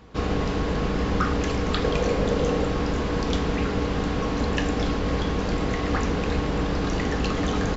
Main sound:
pump